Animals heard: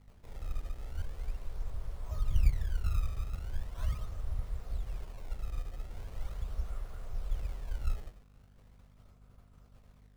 American Crow, Canada Goose